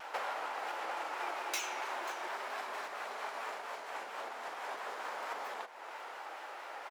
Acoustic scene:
subway station